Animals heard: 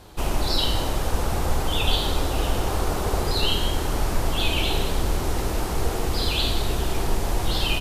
Red-eyed Vireo